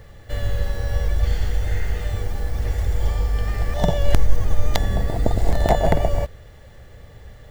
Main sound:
mosquito